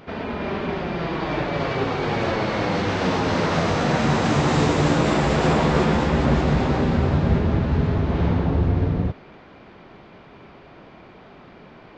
Jet airplane take off with strong ground whoosh.